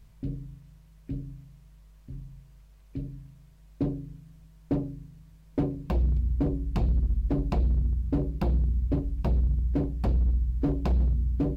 We tried to make the sound like a field recording with simple recorder from the early days of recorders and synths. So, it is meant to sound brutal. Perfection is boring to me.